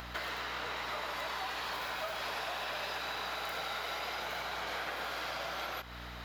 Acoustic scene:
residential area